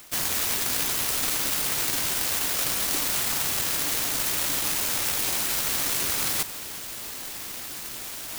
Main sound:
drip